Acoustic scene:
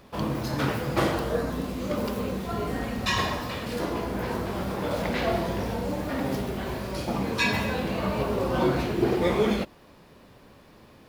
crowded indoor